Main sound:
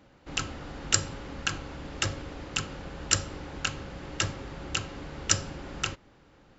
valve